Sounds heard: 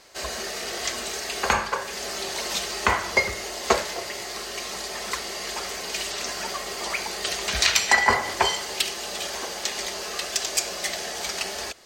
cutlery dishes, running water